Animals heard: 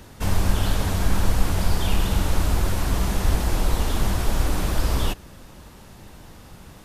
Red-eyed Vireo